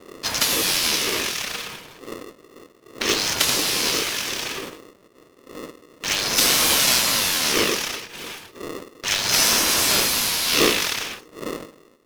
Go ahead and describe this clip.
Angle grinder - Fein 125mm - Stop 4 time
Fein angle grinder 125mm (electric) turned on and pushed four times against steel.